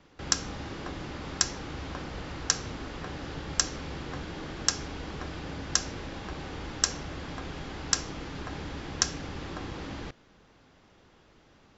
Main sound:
valve